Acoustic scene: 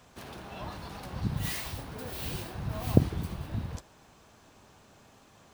residential area